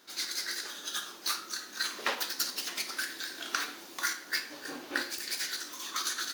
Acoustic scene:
restroom